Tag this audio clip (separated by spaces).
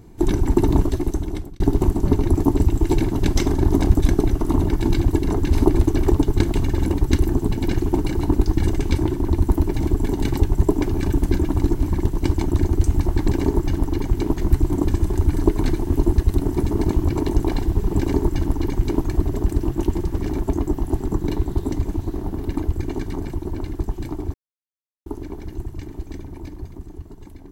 breakcoffee time waterstovecoffee